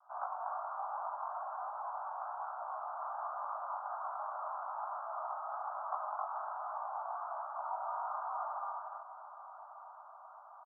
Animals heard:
Canada Goose